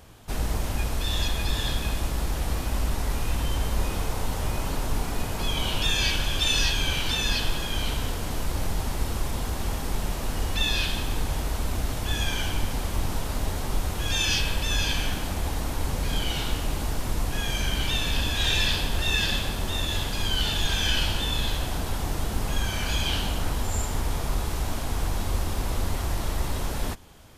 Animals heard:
Blue Jay, Brown Creeper, Hermit Thrush